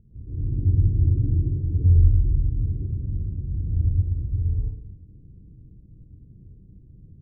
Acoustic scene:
car